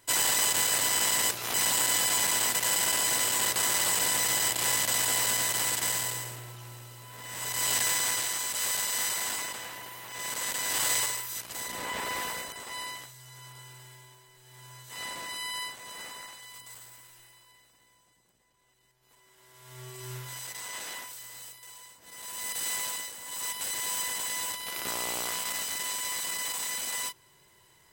Electromagnetic Mic on Laptop
I recorded some internal workings of different things, the laptop working being one with an electromagnetic telephone pickup coil.
internal, electronics, buzzing, humming, noise, electrical, electrics, laptop, buzz, electromagnetic, hum